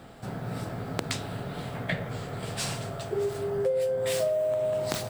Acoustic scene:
elevator